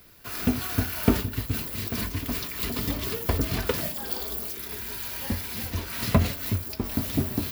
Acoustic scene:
kitchen